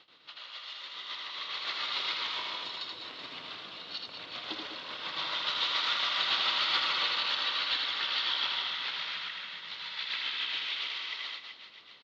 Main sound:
lawn mower